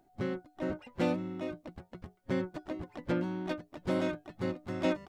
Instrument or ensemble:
acoustic guitar